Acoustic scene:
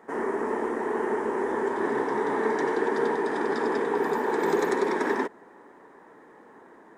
street